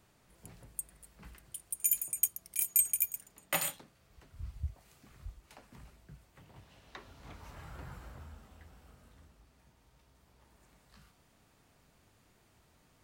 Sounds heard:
footsteps, keychain, wardrobe drawer open close